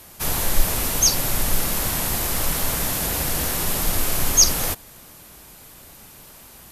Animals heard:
American Pipit